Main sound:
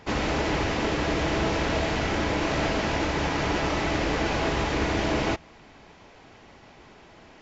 fan